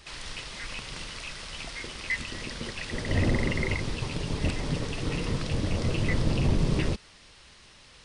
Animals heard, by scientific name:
Boana bischoffi, Sphaenorhynchus surdus